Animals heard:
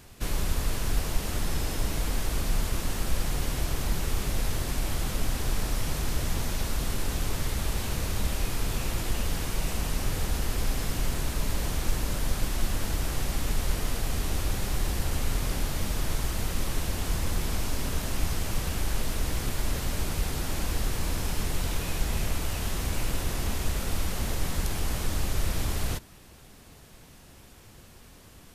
Black-throated Green Warbler, Scarlet Tanager